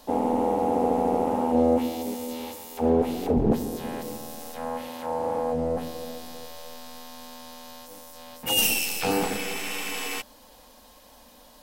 A painful visit to the virtual dentist complete with sound of the dentist's drill and some groaning. Part of my Hazardous Material sample pack - a dumping ground for the odd and often horrible.
drill, electronic, pain, processed, environmental-sounds-research, electro, dark, dentist, synth, noise